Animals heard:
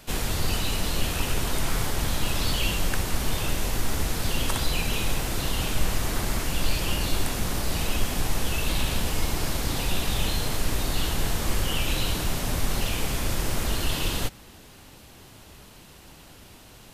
Red-eyed Vireo